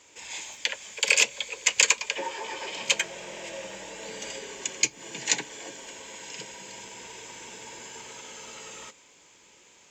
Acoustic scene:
car